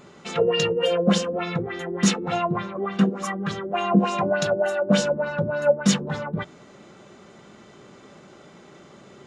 wahwah, hard limited